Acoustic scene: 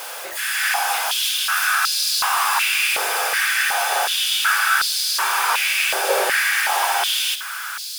restroom